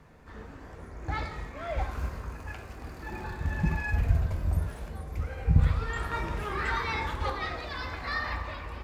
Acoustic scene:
residential area